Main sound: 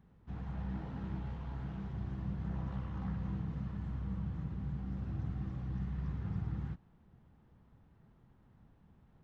helicopter